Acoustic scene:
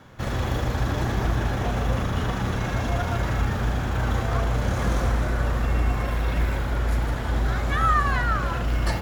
residential area